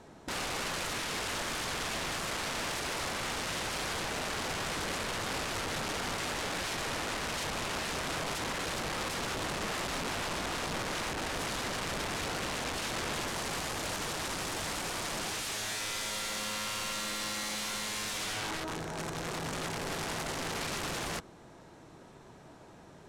India Train Ride 2 (Diesel Engine, sounds inside while riding, Whistle)
India, sounds from inside a train while on the way. You hear the diesel engine, the usual rattling, and the whistle from the locomotive.
Diesel, Engine, India, inside, Locomotive, Motor, Public, rattling, Ride, sounds, Train, Travel, Whistle